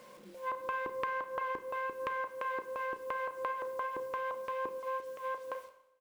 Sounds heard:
wind instrument and woodwind instrument, musical instrument, music